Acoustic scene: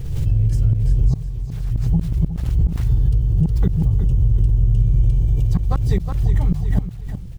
car